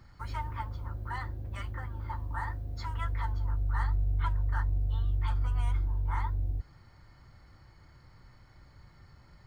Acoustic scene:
car